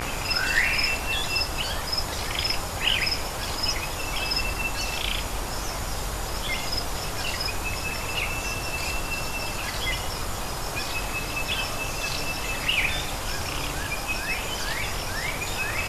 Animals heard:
Sulphur-breasted Bushshrike